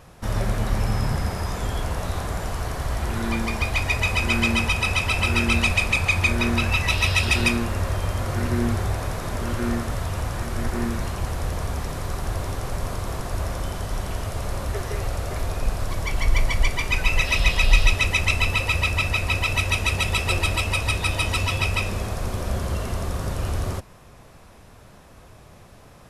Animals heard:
Northern Flicker, Song Sparrow